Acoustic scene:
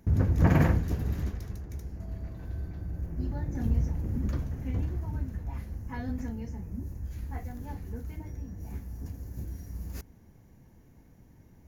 bus